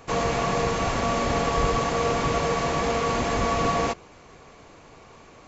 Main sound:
fan